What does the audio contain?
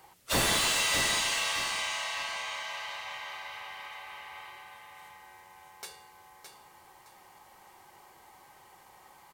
cymbal key scrape
Recorded using some Zildjian cymbals and an overhead mic. Recorded at a lower level to give the user plenty of headroom
drums, cymbals, percussion